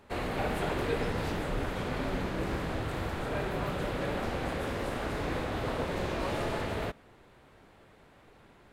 shopping mall sounds
A long walk around one of Berlin`s biggest shopping malls. Lots of people, lots of shopping. Recorded with OKM mics.